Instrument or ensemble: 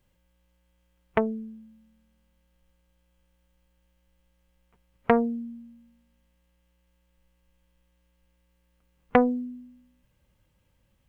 electric guitar